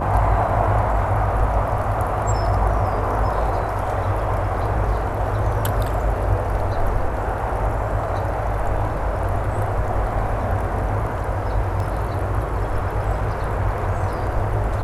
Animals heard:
Song Sparrow, unidentified bird